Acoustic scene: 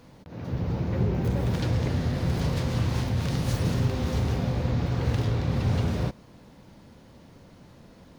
subway